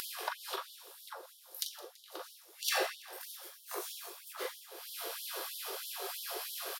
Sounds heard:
footsteps